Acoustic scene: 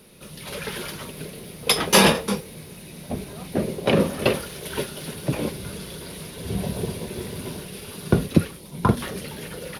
kitchen